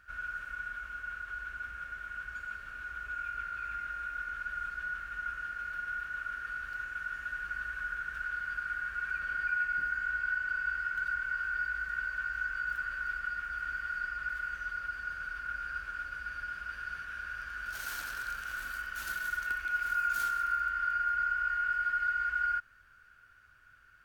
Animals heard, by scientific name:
Quesada gigas